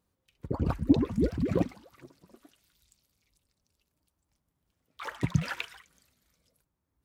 Air bubbles underwater, recorded from surface, gurgle, released from a hollow pot
Some small device with hollow space, put underwater and releasing the air. Bubbles recorded from above the water. Close. Gurgle.